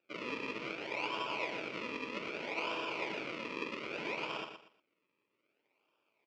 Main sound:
fan